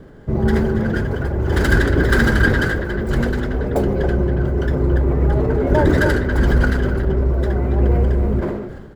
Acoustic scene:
bus